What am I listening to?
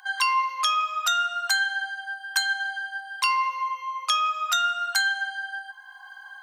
trap bell loop
one of my favorite bell loops i've made.
139bpm in the scale of c natural minor
loop, 139bpm, bell, hip-hop, trap, bells